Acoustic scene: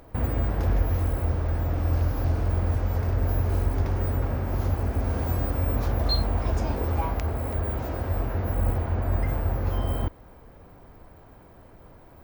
bus